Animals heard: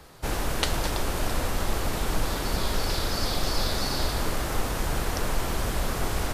Ovenbird